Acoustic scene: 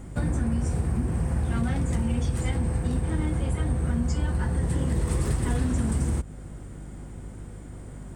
bus